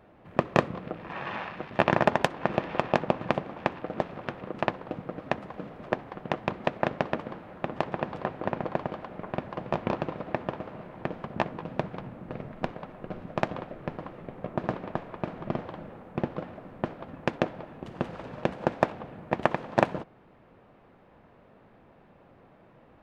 New year fireworks